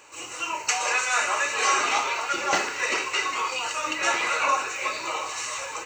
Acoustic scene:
restaurant